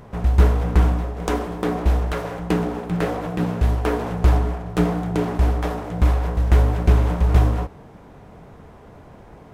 7/8 fast daf rythm with rode NT4 mic, presonus preamp